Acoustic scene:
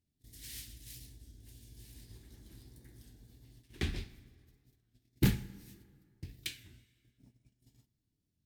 kitchen